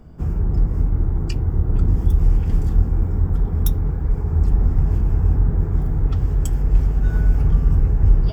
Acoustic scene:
car